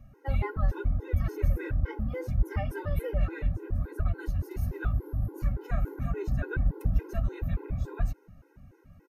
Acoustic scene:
car